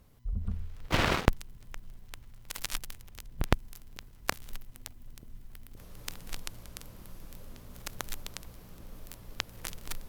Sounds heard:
crackle